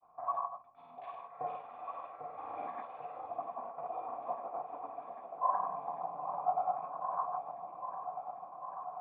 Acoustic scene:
restroom